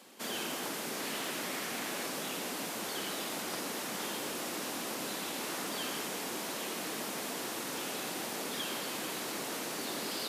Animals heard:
Black-throated Blue Warbler, Northern Flicker, Red-eyed Vireo